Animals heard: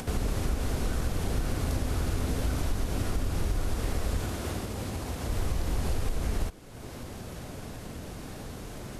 American Crow